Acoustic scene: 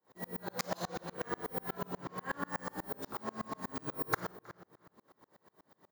cafe